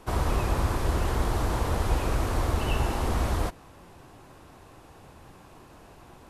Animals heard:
Baltimore Oriole